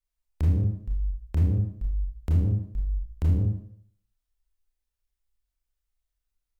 I made a track called Simple way to Rock, and i want to share the bass of that project, could be good to another producers or deejays
Bass, Vodka, Tech, Beatz, Minimal